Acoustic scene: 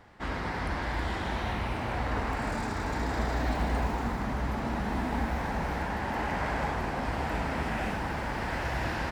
street